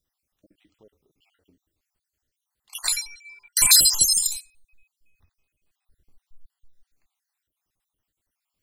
Emptying empty clip from an M1 Garand
British, clip, ejecting, Emtpy, Garand, gun, M1, M1-Garand, rifle, weapon, WWII